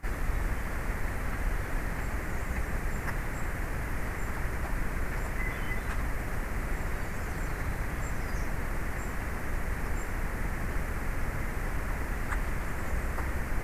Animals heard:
Black-and-white Warbler, Black-throated Green Warbler, Golden-crowned Kinglet, Hermit Thrush, White-throated Sparrow, Winter Wren